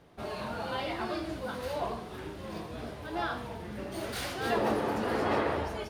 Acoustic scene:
restaurant